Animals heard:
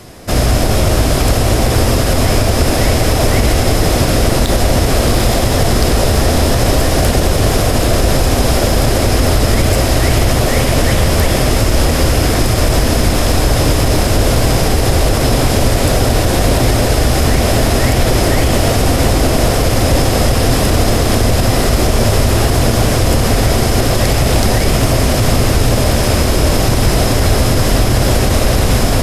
Northern Cardinal